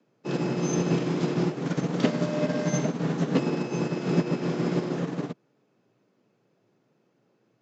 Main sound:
slide rail